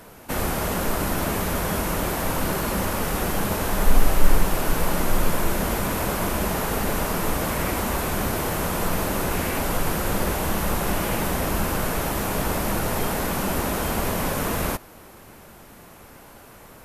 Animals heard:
Clark's Nutcracker, White-crowned Sparrow, unidentified bird